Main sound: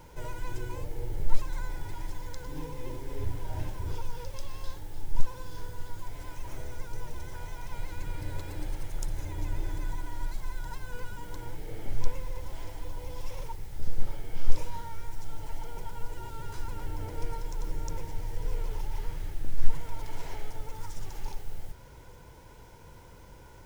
mosquito